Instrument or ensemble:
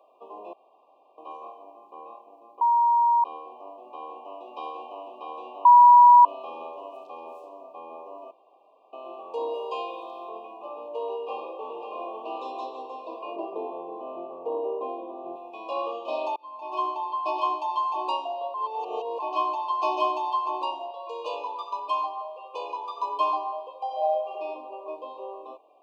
solo piano